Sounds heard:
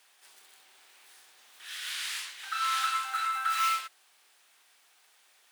phone ringing, window open close